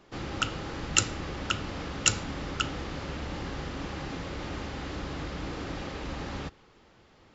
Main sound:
valve